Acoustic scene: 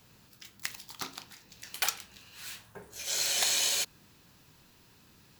restroom